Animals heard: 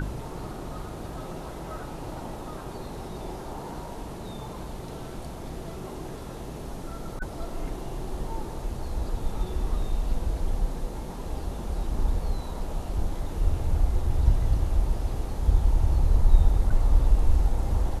Canada Goose, Red-winged Blackbird